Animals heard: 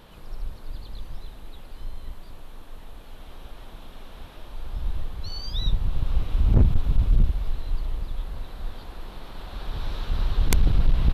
Eurasian Skylark, Hawaii Amakihi